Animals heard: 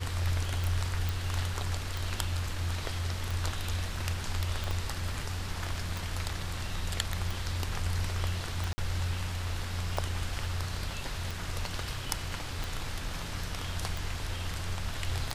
Red-eyed Vireo